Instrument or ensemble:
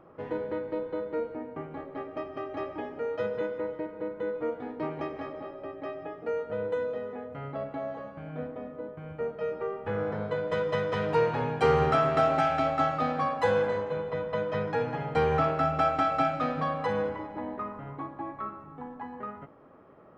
solo piano